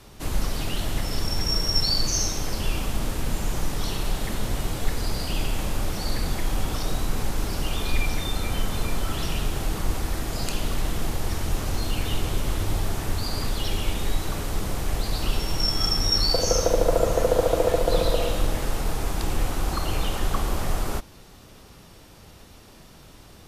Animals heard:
Black-throated Green Warbler, Eastern Wood pewee, Hermit Thrush, Pileated Woodpecker, Red-eyed Vireo